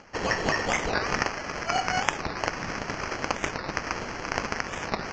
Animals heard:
Hawaii Amakihi, Iiwi